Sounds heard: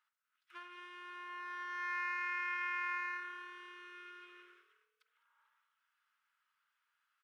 wind instrument and woodwind instrument, musical instrument, music